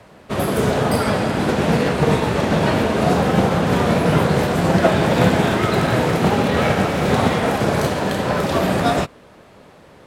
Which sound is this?
WALLA basic HALL
field, people, recording, walla